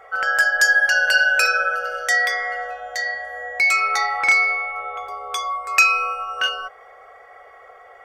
Tubes ooTi en vrak
Tubes tubular bells chime
chime, tubular, tubes, bells